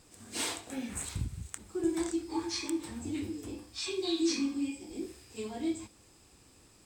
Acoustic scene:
elevator